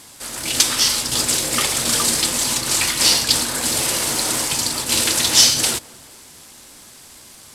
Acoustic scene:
kitchen